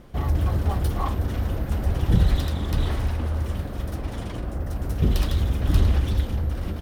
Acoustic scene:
bus